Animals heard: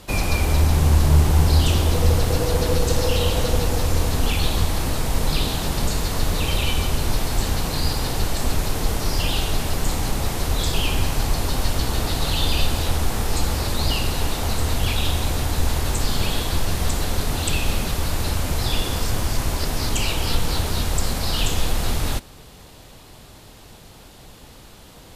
Red-eyed Vireo, Unknown, Unknown Mammal